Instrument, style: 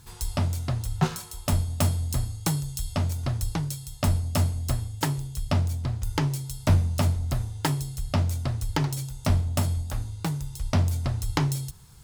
drum kit, latin